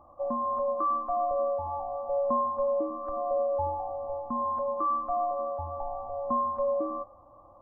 ambienta-soundtrack FM-Retweek miramba-dreamer 120
using as a 'dreaming sound' in the "Ambienta" main theme soundtrack. the performance will take place next 2 august in Piazza Sirena, Francavilla al mare (Italy).
sequence, scoring, cinematic, loop, key, arp, arpeggio, sweet, float, kids, dreaming, film, synth, theatre, dream, contemporary, ambience, theme, atmosphere, synthesizer, jingle, vibes, chimes, mallet